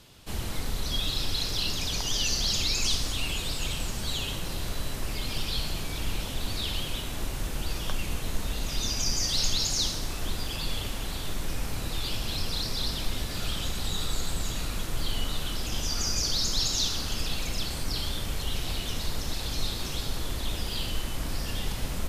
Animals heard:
Black-and-white Warbler, Chestnut-sided Warbler, Mourning Warbler, Ovenbird, Red-eyed Vireo, Scarlet Tanager